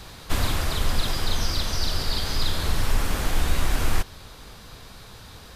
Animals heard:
Louisiana Waterthrush, Ovenbird